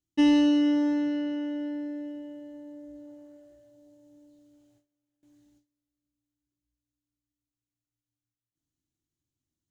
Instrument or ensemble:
harpsichord